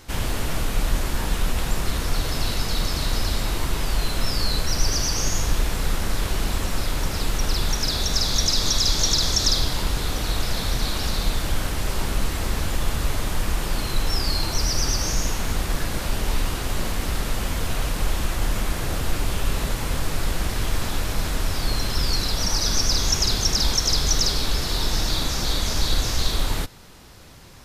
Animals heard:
Black-throated Blue Warbler, Ovenbird